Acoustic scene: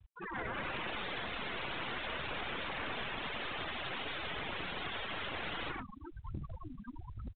park